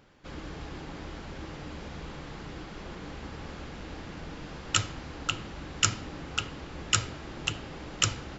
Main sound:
valve